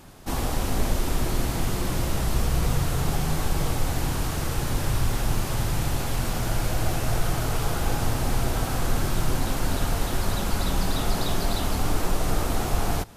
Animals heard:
Ovenbird